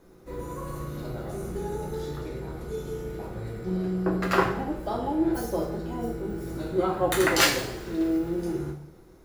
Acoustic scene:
crowded indoor